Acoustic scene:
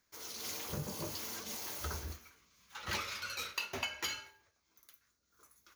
kitchen